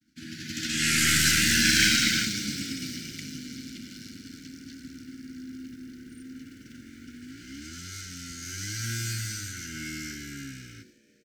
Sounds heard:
motorcycle, engine, motor vehicle (road), vehicle